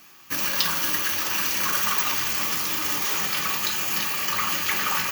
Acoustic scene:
restroom